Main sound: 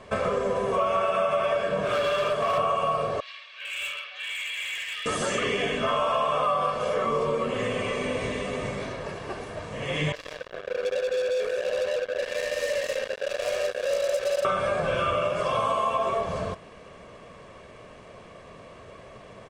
singing